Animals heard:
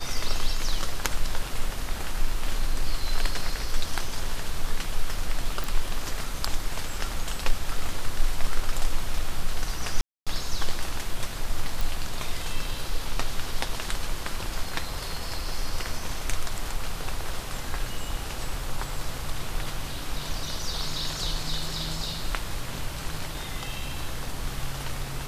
Black-throated Blue Warbler, Blackburnian Warbler, Chestnut-sided Warbler, Ovenbird, Wood Thrush